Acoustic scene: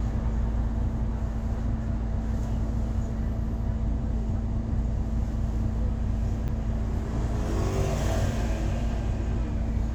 bus